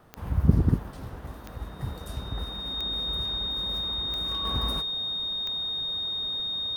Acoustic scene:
residential area